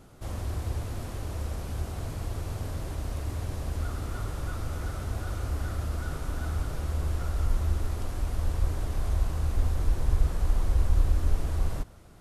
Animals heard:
American Crow